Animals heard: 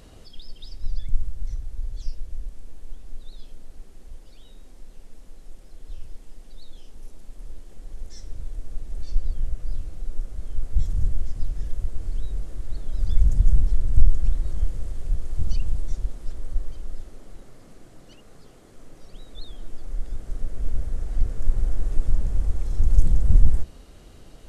Hawaii Amakihi